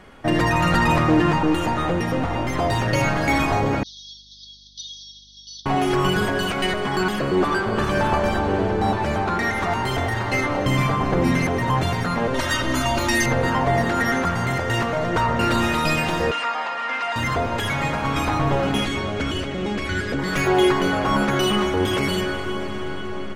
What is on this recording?
melody synth
I thought I'd contribute to this great site with this little melody I made by accident and have no use for.Reminds me of some old games due to the synth sound though the reverb gives it a more abstract/atmospheric feel.Hope you enjoy it!